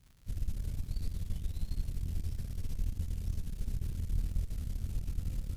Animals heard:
Eastern Wood pewee, Northern Parula